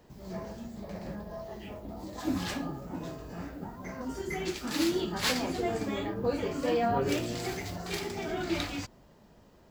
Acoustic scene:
crowded indoor